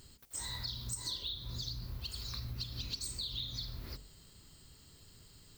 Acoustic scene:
park